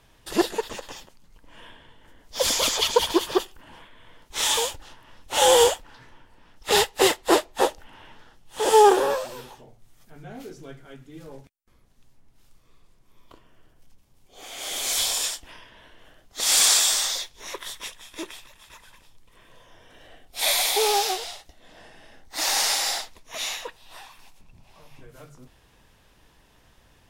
Young Nose Blowing
blowing my nose, with deep emotion and feeling of the tissue.
blowing, nose, sniffing